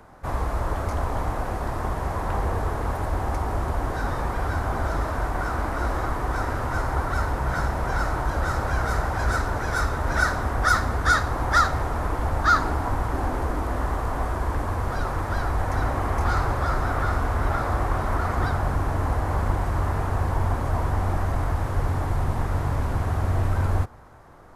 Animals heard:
American Crow